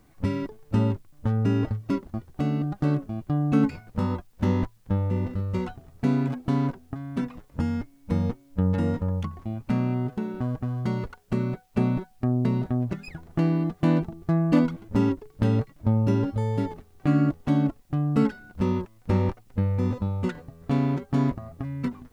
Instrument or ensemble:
acoustic guitar